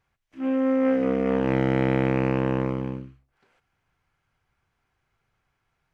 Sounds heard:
wind instrument and woodwind instrument, musical instrument, music